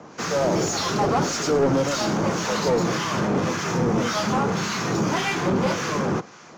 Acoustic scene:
subway